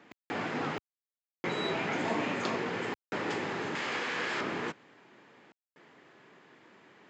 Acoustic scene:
subway station